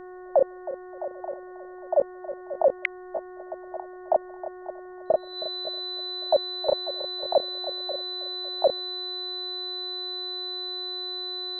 CHATTER TWO SONAR
This is a basic sonar bleep, blip, and actually the pings are bat chatter reworked in audacity.